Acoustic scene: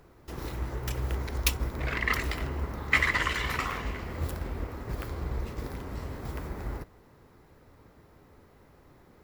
residential area